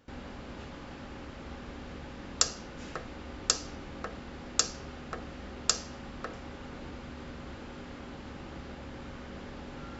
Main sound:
valve